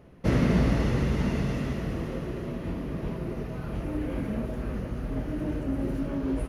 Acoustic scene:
subway station